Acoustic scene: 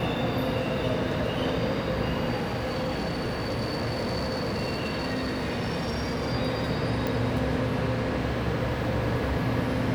subway station